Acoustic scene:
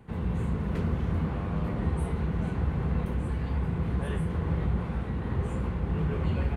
subway